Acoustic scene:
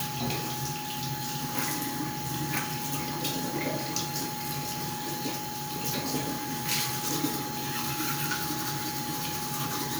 restroom